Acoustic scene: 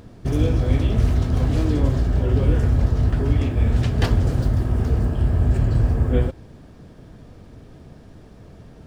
crowded indoor